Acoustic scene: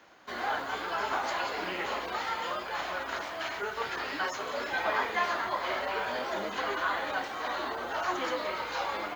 crowded indoor